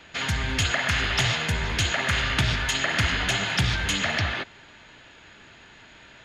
i made this with garage band 2 and i think it's cool rock music hope you in yoy.p.s. more coming soon